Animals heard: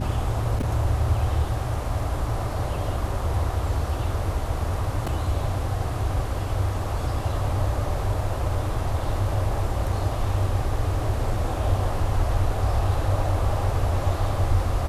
Red-eyed Vireo